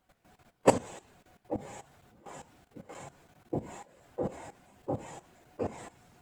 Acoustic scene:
kitchen